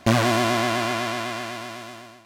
Cartoon, Stunned 01
rpg, hit, nostalgic, character, nostalgia, colossus, stun, cartoon, stunned